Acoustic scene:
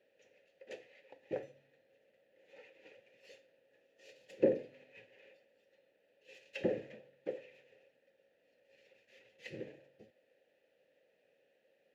kitchen